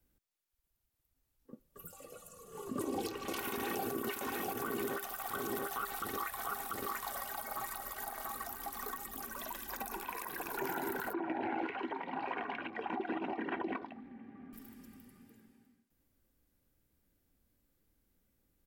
flushed it
Flushing an old toilet